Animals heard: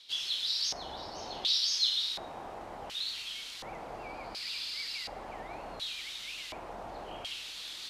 Common Yellowthroat, Eastern Wood pewee, Ovenbird, Pine Warbler, Red-eyed Vireo, Rose-breasted Grosbeak